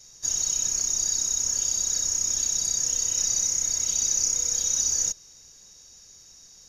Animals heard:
Amazonian Trogon, Gray-fronted Dove, Plumbeous Antbird